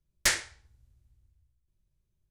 More impulse responses recorded with the DS-40 both direct to hard drive via USB and out in the field and converted and edited in Wavosaur and in Cool Edit 96 for old times sake. Subjects include outdoor racquetball court, glass vases, toy reverb microphone, soda cans, parking garage and a toybox all in various versions edited with and without noise reduction and delay effects, fun for the whole convoluted family. Recorded with a cheap party popper